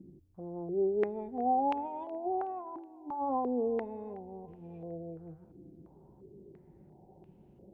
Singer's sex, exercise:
male, scales